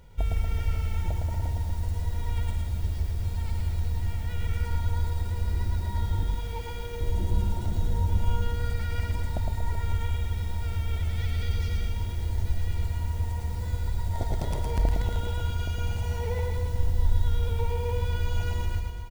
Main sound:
mosquito